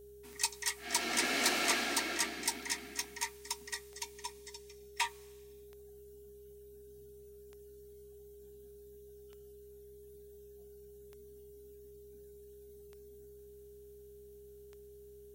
clock ticking + close breathing. Sennheiser MKH 60 + MKH30 into Shure FP24 preamp, Edirol R09 recorder